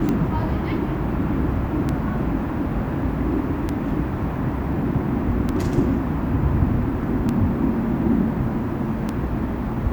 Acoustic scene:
residential area